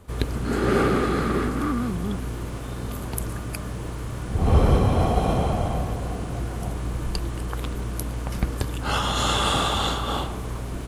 slow breath relax
male. slow deep breaths with different mouth shapes.